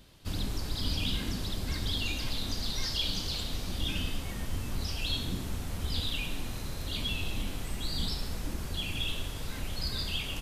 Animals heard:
Black-capped Chickadee, Ovenbird, Red-eyed Vireo, White-breasted Nuthatch